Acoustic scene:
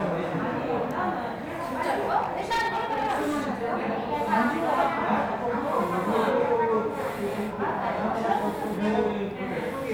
restaurant